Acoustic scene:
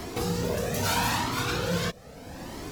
cafe